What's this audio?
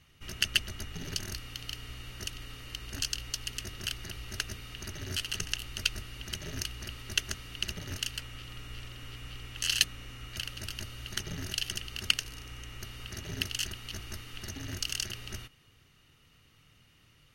MTrk Internal Hard Drive Defrag Clicks Clanks 3 FSP4824
There are three of these files. I used the Microtrack to record them. I put the mic on an extension and stuffed it inside of an already noisy drive and ran a defrag. These files are samples of the different types of noise that I got. Basically it's a close perspective on a working/struggling hard drive.